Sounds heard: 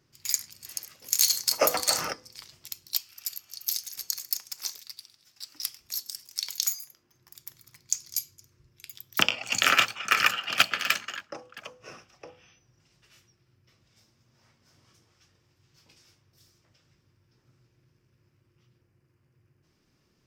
footsteps, keychain